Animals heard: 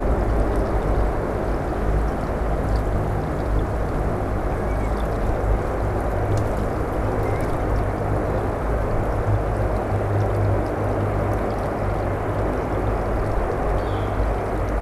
Northern Flicker